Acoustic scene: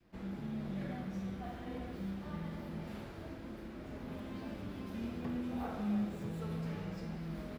cafe